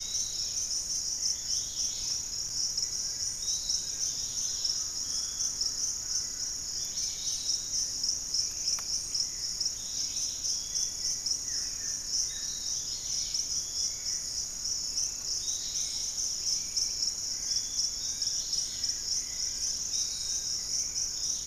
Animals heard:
Buff-throated Woodcreeper, Dusky-capped Greenlet, Fasciated Antshrike, Hauxwell's Thrush, Piratic Flycatcher, Undulated Tinamou